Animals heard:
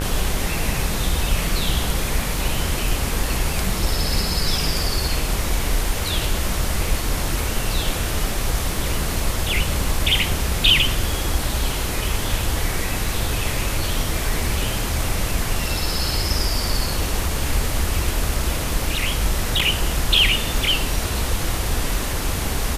American Robin, Orange-crowned Warbler, Western Tanager